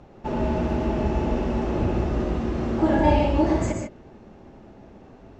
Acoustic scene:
subway